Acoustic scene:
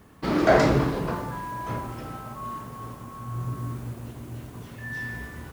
elevator